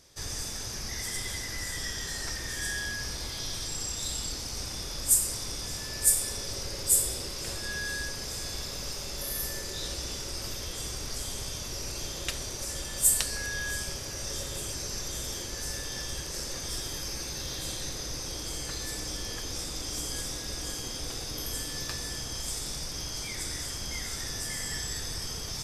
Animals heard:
Black-faced Antthrush, Buff-throated Woodcreeper, Little Tinamou